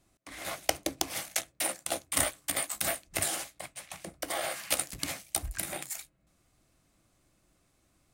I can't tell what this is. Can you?
Cracker Foley 3 Close
Graham cracker foley recorded with a pair of mics in XY stereo arrangement (close), and small diaphragm condenser mic (far) running parallel. Processed in REAPER with ambient noise reduction, compression, and EQ. Each file mixed according to the title ("far" or "close" dominant).
cookie, cookies, cracker, crackers, crumble, crumbles, crumbling, design, dry-bread, dust, dusting, effects, foley, food, foods, footstep, gamesound, gingerbread, graham, pop, sfx, sound, sound-design, sounddesign, step, steps